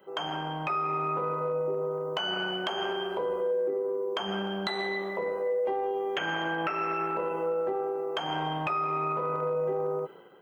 Dark loops 208 piano with melody long loop 60 bpm
This sound can be combined with other sounds in the pack. Otherwise, it is well usable up to 60 bpm.
dark, 60, piano, bpm, bass, 60bpm, loop, loops